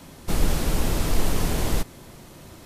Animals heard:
Blue-headed Vireo